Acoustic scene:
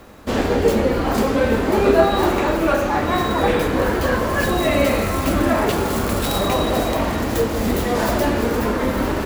subway station